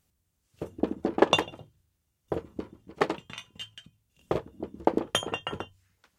glass bottle rolling on wooden floor
rolling, bottle, glass, floor, wooden